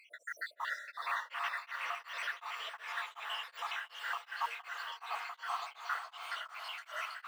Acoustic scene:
subway